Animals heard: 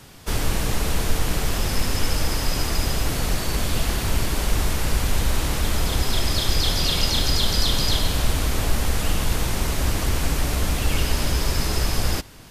Dark-eyed Junco, Ovenbird, Red-eyed Vireo